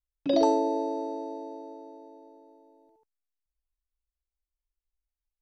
Generic unspecific arftificial space sound effect that can be used in games to indicate an item or achievement was gained
game, effect, jingle, got-item